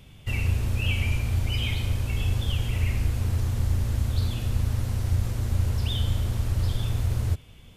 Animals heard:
American Robin, Red-eyed Vireo